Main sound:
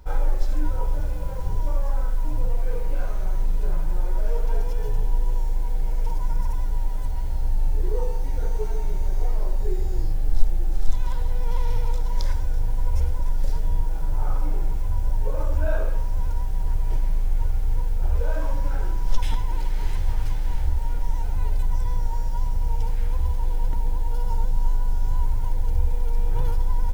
mosquito